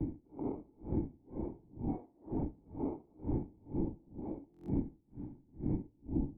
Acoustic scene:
crowded indoor